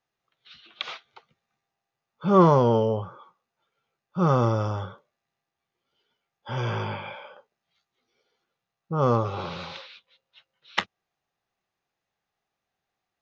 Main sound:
sigh